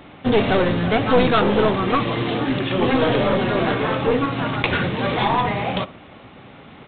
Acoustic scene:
crowded indoor